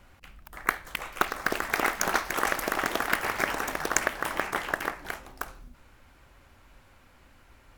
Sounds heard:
applause, human group actions